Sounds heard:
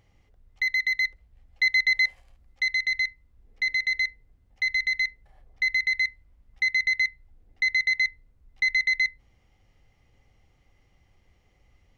alarm